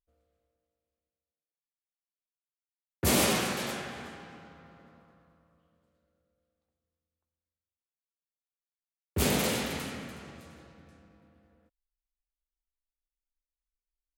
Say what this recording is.
Metal Splash Impact
A couple of metal impacts with a wine container lid. Recorded in a wine cellar with a Sony PCM D100. Enjoy!